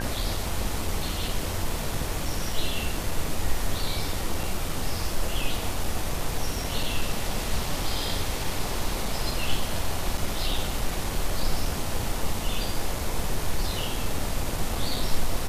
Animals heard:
Red-eyed Vireo